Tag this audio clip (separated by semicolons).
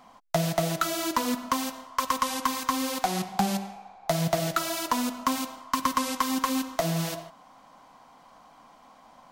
lead; synth; pluck; bigroom; drop